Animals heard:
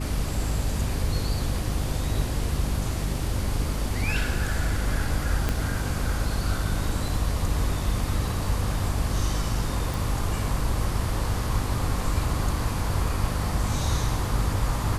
American Crow, Eastern Wood-Pewee, Great Crested Flycatcher